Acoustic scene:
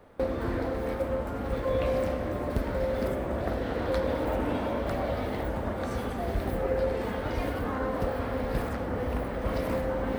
crowded indoor